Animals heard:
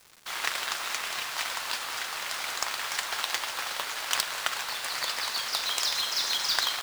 Ovenbird